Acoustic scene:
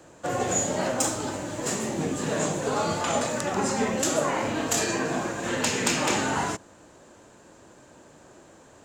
cafe